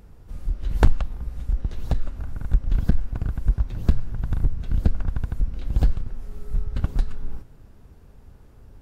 small pump basketball ball